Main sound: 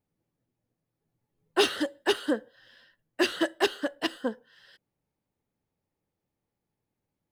cough